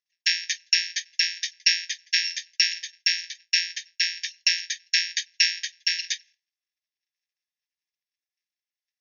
MIDI/OSC lines generated with Pure-Data and then rendered it in Muse-sequencer using Deicsonze and ZynAddSubFX synths.
loop, modern, ambient, elektro, electronika, electro, techno, electronic, synth, bpm-128, music, new, 4